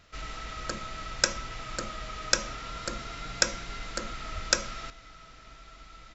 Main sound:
valve